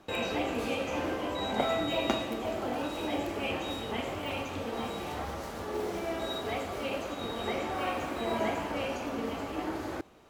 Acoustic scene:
subway station